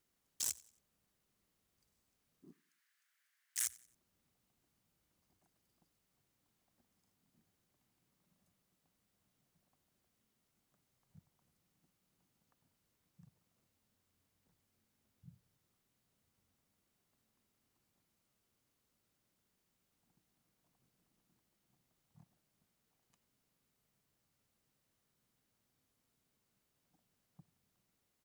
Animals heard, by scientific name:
Chorthippus brunneus